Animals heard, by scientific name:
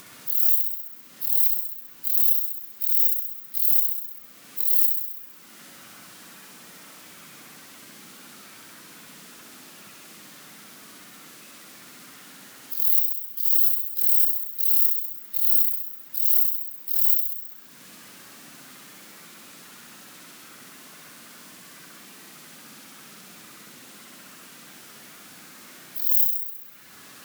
Rhacocleis buchichii